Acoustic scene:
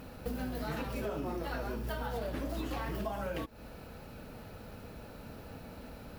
crowded indoor